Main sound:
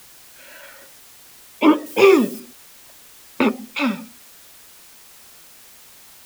throat clearing